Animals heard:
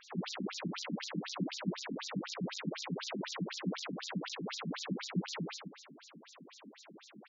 Hermit Thrush